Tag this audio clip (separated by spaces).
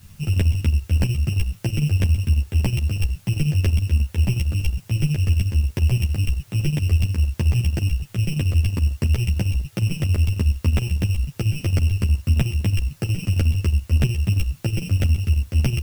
glitch reaktor